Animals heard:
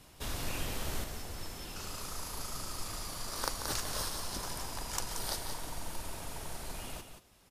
Black-throated Green Warbler, Red Squirrel, Red-eyed Vireo